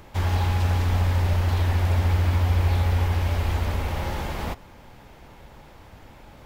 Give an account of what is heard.
Urban Atmos leaves lawnmover in distance
Suburban atmos with wind through trees and a lawnmower in distance